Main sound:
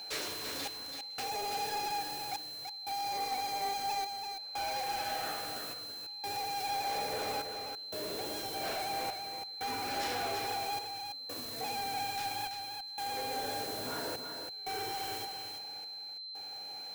mosquito